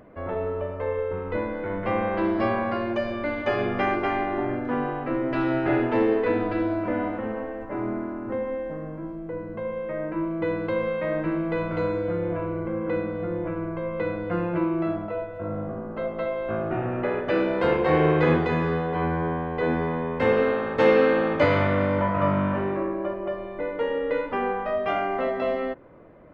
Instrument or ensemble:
solo piano